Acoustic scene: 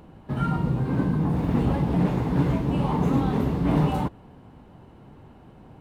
subway